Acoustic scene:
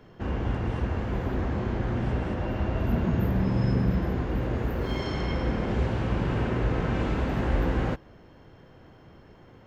subway station